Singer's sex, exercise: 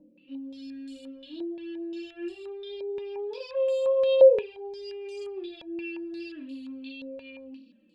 female, arpeggios